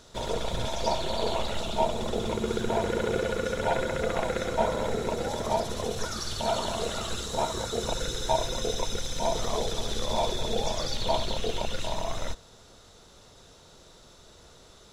Vocal Experiment & Bird Sounds #2
Two rather strange tracks featuring looped and modified vocals (mine) and bird sounds. All sounds recorded and processed by myself.
abstract, ambient, bird, creepy, drone, effect, experimental, sounds, strange, vocal, weird